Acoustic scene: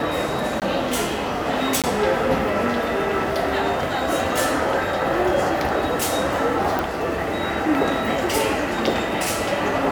subway station